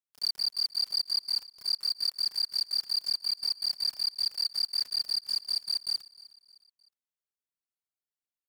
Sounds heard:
cricket, insect, wild animals, animal